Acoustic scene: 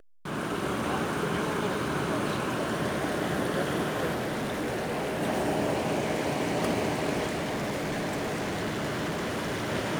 park